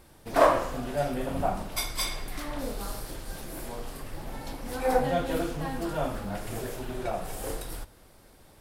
Ambiance of a Chinese restaurant in Shanghai